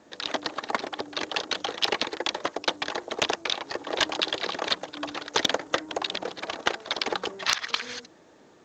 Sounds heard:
typing, domestic sounds and home sounds